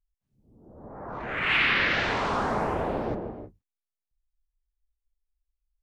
a user interface sound for a game
click, videogam, swish, game, swoosh, woosh, user-interface